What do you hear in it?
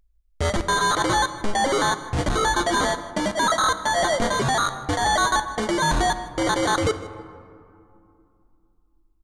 Bending Voice
Made with dblue Glitch VST and some other
voice, glitch, alien, bending